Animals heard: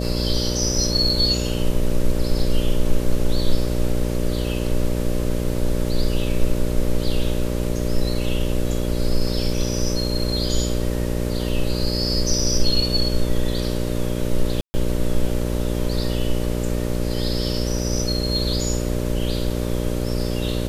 Black-throated Green Warbler, Blue Jay, Red-eyed Vireo